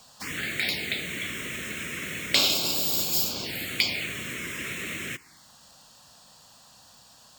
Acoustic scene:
restroom